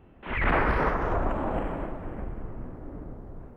TS FX Korgtriton2 (7) 3
Nice FX sound
electronic, fx, hip-hop, hit, house-music, loop, music-loop, sample, sound, stab, synth-loop, trap, trap-music